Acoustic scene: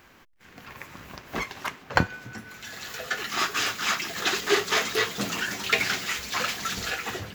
kitchen